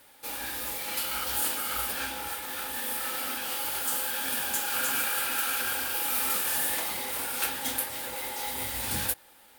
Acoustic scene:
restroom